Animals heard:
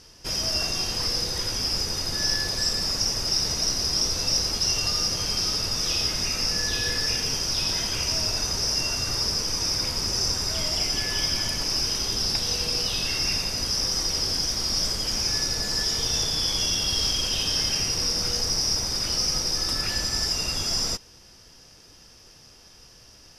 Blue-headed Parrot, Buff-throated Saltator, Chestnut-winged Foliage-gleaner, Plumbeous Pigeon, Striped Cuckoo, Thrush-like Wren, Undulated Tinamou, White-winged Becard